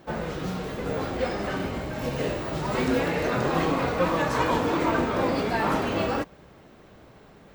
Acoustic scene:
crowded indoor